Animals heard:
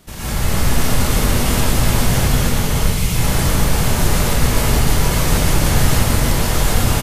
Purple Finch